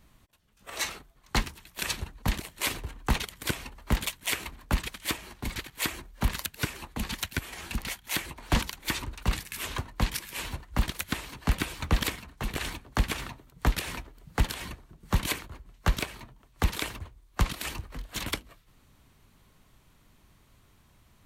Slamming noise
Another sound accomplished downstairs at the bookstore called Nerman's Books and Collectibles on Osborne Street.
I used the fridge door to open and close to record 19 seconds of sound, however, the suction of the sound of the gasket of that refrigerator is heard in this audio to note - listen carefully!
bam, bang, slam, thud